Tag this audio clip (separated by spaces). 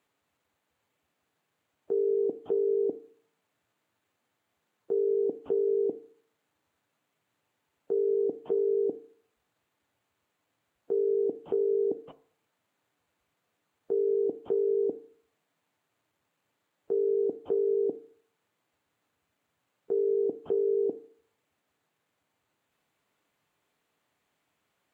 call caller calling cell mobile outgoing phone telephone